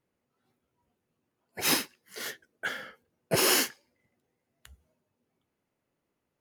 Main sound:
sniff